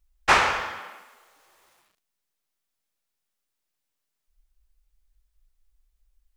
Ponicz STFU Snare
Layered by me snare/clap similar to snare/clap used by Ponicz in his track "STFU"
Riddim, Ponicz, Drums, Snare, Dubstep, stfu, Clap